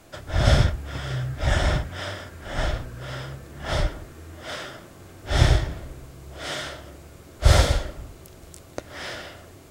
Starts out breathing hard, calms down